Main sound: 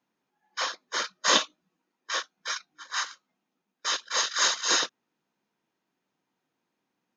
sniff